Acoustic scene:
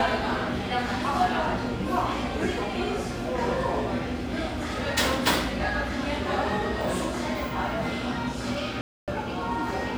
cafe